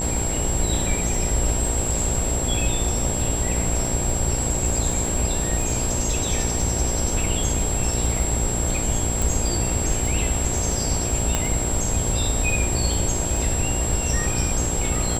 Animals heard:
Black-capped Chickadee, Gray Catbird